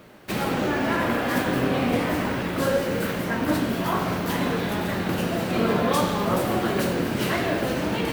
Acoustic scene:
subway station